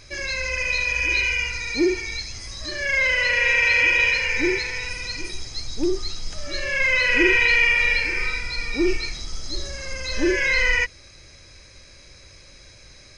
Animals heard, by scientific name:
Dendropsophus nanus, Leptodactylus fuscus, Leptodactylus labyrinthicus, Physalaemus albonotatus